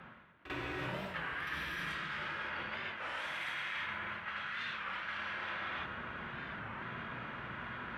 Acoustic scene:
kitchen